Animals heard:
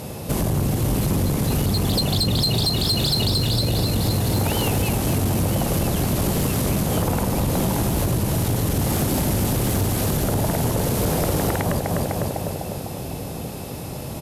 Hawaii Amakihi